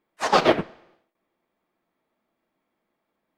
Robot machine transform 2
machine-like sound of parts moving